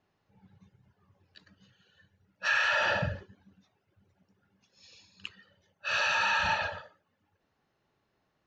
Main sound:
sigh